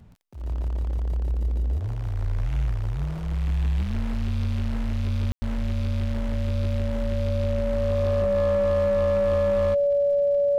Sci-Fi Engine Car Drone Helicopter Spaceship
Artificial synthesized sound of sci-fi engine (car, helicopter, drone, quadcopter, spaceship). Different speed (gear).